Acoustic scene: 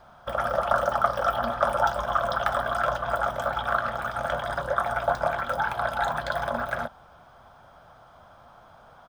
kitchen